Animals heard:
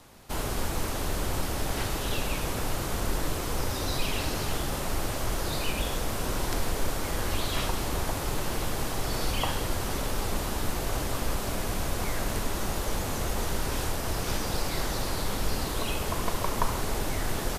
Black-and-white Warbler, Chestnut-sided Warbler, Red-eyed Vireo, Veery, Yellow-bellied Sapsucker